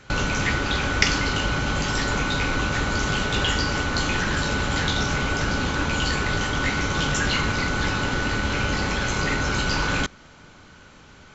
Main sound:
pump